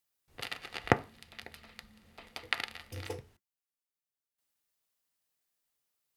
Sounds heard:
crackle